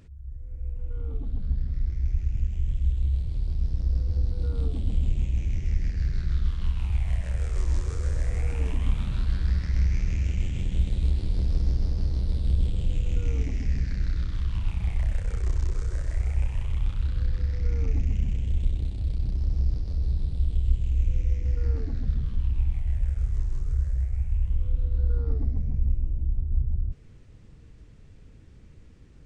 UFO-starship-engine
I made this for a futuristic starship engine backdrop noise.
alien, engine, futuristic, power, starship, throb, ufo, weird